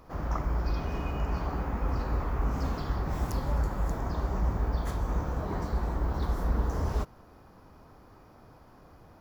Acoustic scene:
subway station